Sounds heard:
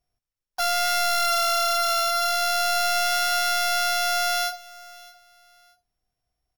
trumpet, brass instrument, musical instrument, music